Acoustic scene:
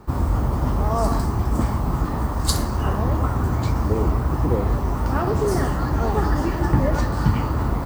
park